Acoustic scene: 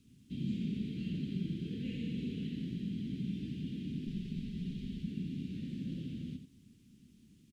subway station